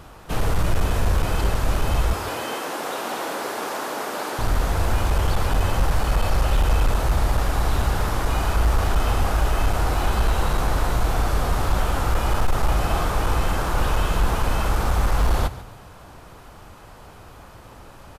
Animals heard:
Red-breasted Nuthatch, Red-eyed Vireo